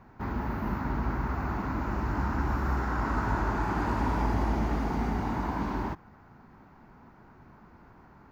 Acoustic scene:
street